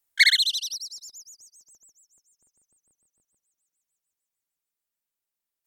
Simple FX sounds created with an oscillator modulated by an envelope and an LFO that can go up to audio rates.
The first LFO starts almost at audio rates but the FM level was kept quite low. A second LFO at a slow rate was added.
Created in Reason in March 2014